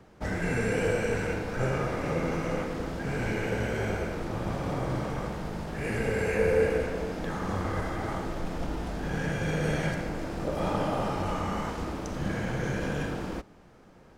Killer Breathing 2
Breathing, Creepy, Horror